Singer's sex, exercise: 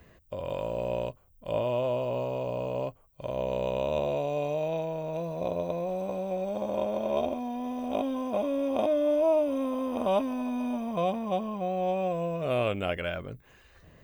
male, scales